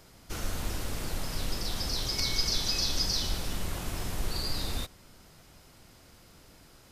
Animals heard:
American Crow, Black-throated Blue Warbler, Eastern Wood pewee, Hermit Thrush, Ovenbird